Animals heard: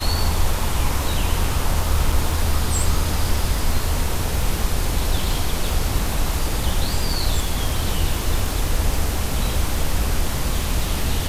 Blue-headed Vireo, Eastern Wood pewee, Ovenbird, White-throated Sparrow